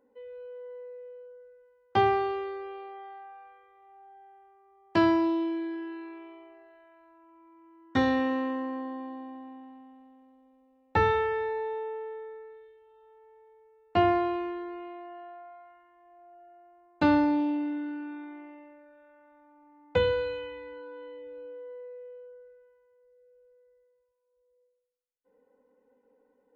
B minor Locrian
locrian, minor